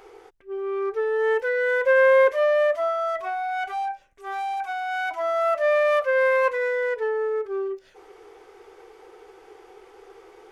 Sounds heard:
wind instrument and woodwind instrument, musical instrument, music